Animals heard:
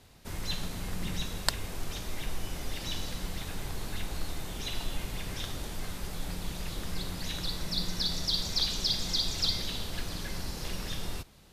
American Robin, Chestnut-sided Warbler, Ovenbird